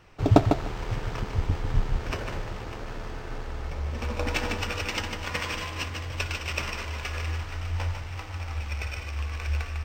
Scrapping and Bending Cheap Alu PROCESSED REVERBED
The same Sample with some Reverb added.
Makes it sound a bit more eerie, maybe just funny.
<Scrapping and Bending Cheap Alu.
Exactly, its the cap of a cheap alluminium Box,
Scrapped over with a metallic Brush full of Cat's Hair. lol
Pure spontaneous improvisation>
alu, cheap, bending